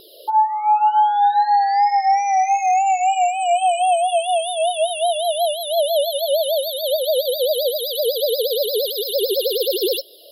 Generated with Cool Edit 96. Sounds like a UFO taking off...